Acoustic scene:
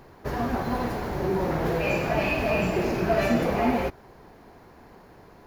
subway station